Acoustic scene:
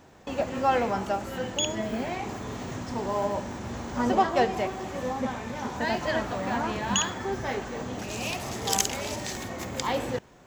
crowded indoor